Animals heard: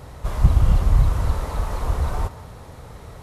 Canada Goose